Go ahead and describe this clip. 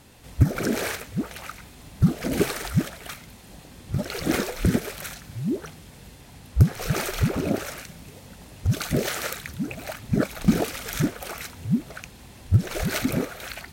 Swamp Gas Bubbling
The sound of huge bubbles of air bubbling up from within the water, creating huge splashes.
Note it wasn't actually swamp-gas that caused this noise but some kind of drain-pipe leading into a small river near an elderly home... Almost the same though, right?